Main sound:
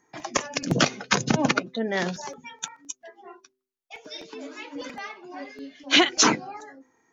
sneeze